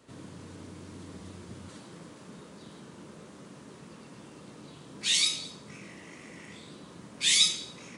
Two jays calling to each other in the trees in my yard. Includes ambient hiss. May be scrub jays.
tweets, bluejay, jays, jay, bluejays, spring, nature, blue-jay, chirping, birds, bird, birdsong, birdsongs, birds-chirping